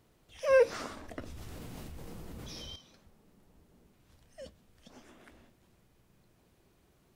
Dog Whimper 2
Medium-sized dog whimpering.
pet, sad, whimpering